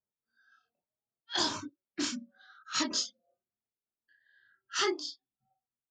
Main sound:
sneeze